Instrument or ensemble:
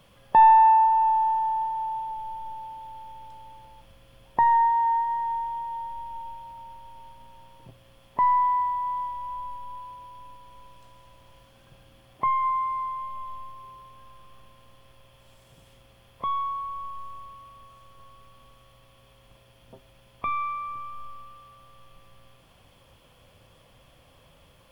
electric guitar